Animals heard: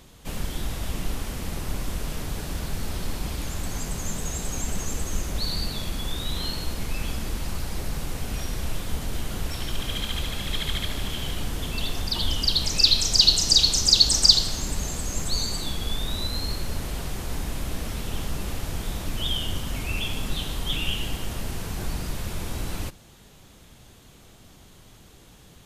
Black-and-white Warbler, Eastern Wood pewee, Hairy Woodpecker, Ovenbird, Rose-breasted Grosbeak, Scarlet Tanager